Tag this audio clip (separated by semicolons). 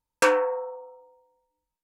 velocity; drum; 1-shot; multisample; tom